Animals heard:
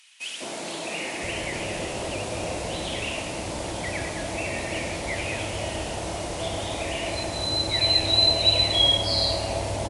Black-throated Green Warbler, Common Yellowthroat, Red-eyed Vireo